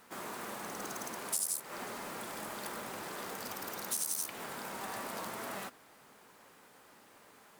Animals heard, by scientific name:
Chorthippus jacobsi